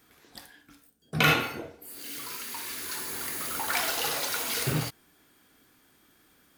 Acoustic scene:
restroom